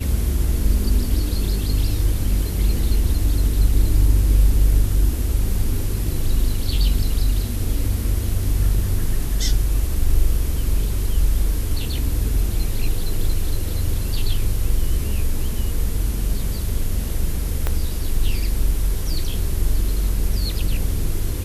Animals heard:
Eurasian Skylark, Hawaii Amakihi, Red-billed Leiothrix